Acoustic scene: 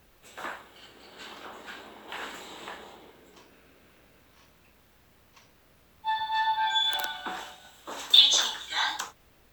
elevator